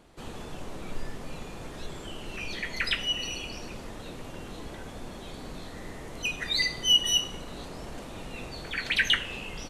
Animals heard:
Iiwi, Omao